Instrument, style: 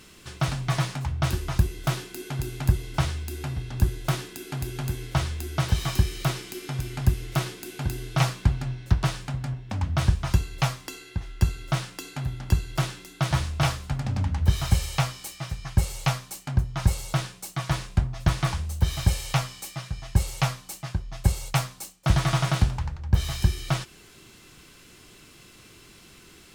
drum kit, jazz